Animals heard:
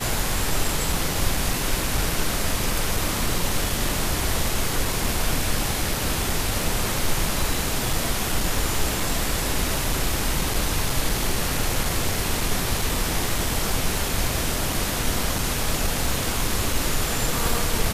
Golden-crowned Kinglet, Mountain Chickadee